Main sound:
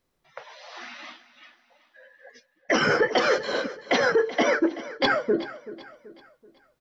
cough